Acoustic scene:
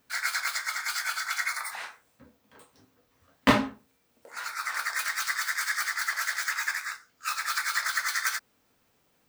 restroom